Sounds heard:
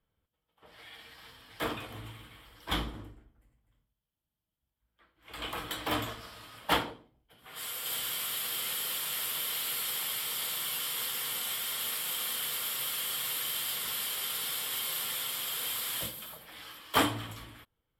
door open close, running water